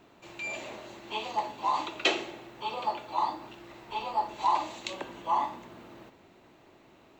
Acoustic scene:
elevator